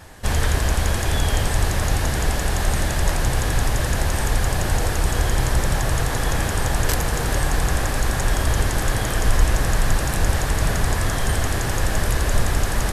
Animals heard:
Blue Jay